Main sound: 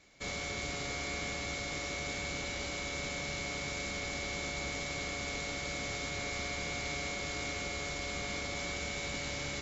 pump